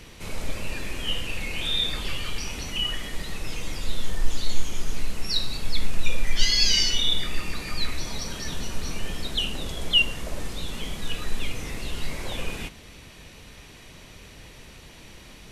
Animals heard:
Apapane, Hawaii Amakihi